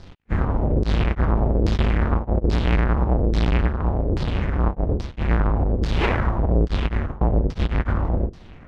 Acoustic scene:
bus